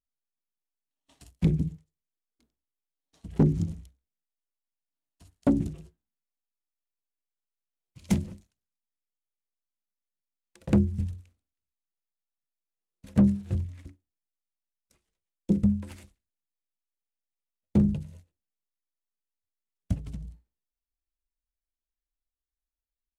Throwing logs of wood on a small pile. Choose the right sound snippet for your purpose.